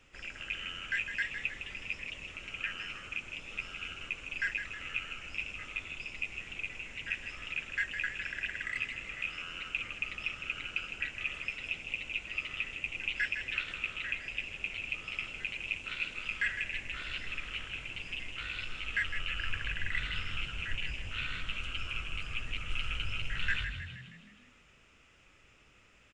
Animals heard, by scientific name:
Boana bischoffi, Boana leptolineata, Dendropsophus nahdereri, Scinax perereca, Sphaenorhynchus surdus